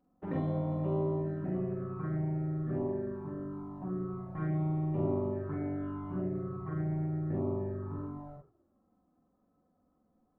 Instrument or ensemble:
solo piano